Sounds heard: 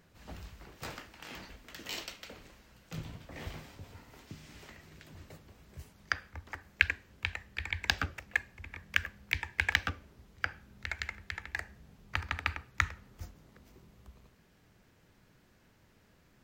footsteps, keyboard typing